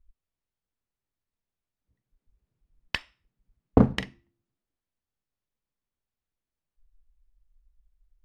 tapping with beer 1
Tapping with two beers.
Panska, Czech, PanskaCZ